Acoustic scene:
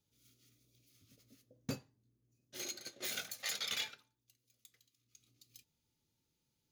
kitchen